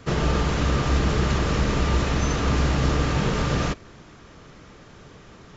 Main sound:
fan